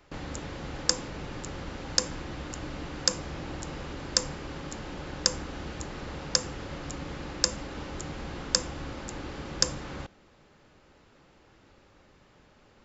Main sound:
valve